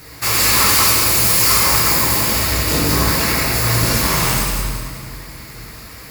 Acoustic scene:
street